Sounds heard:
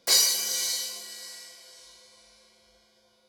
crash cymbal, cymbal, percussion, musical instrument, music